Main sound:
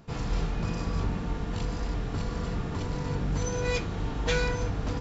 slide rail